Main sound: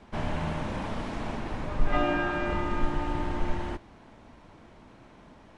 bell